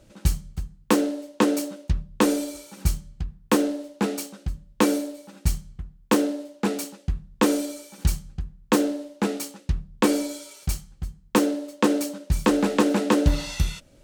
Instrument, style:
drum kit, funk